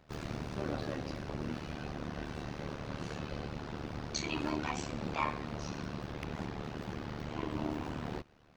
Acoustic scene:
subway